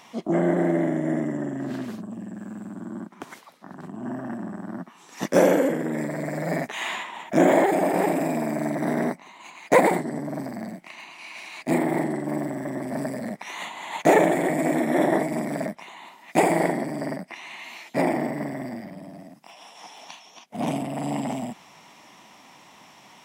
Little doggie growls angrily.